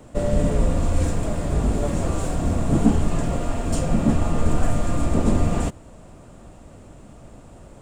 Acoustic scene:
subway